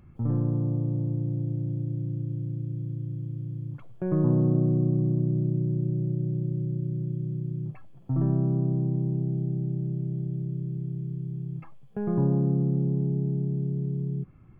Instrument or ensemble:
electric guitar